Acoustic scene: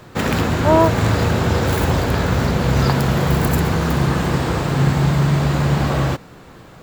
residential area